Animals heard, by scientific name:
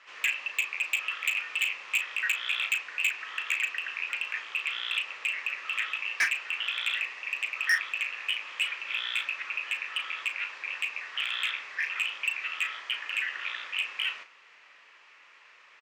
Boana bischoffi, Scinax perereca, Sphaenorhynchus surdus